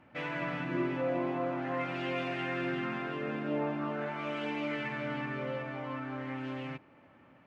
Ambient Chords 1
I recorded the same chords on a few different settings once. This is the first.
synth, texture, chords, ambient, pad, synthesizer, space